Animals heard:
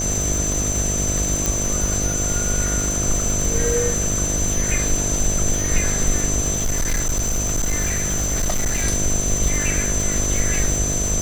Long-tailed Manakin, White-tipped Dove